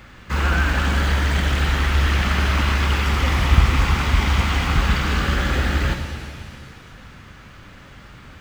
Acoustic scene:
park